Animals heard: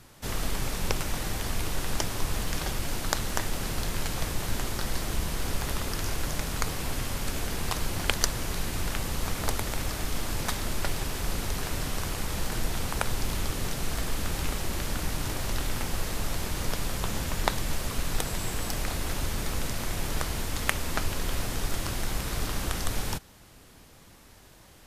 Golden-crowned Kinglet